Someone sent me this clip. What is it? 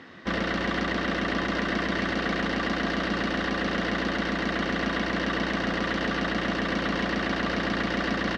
Engine On Fiat Panda 2007 External 01
2007, Engine, external, Fiat, On, Panda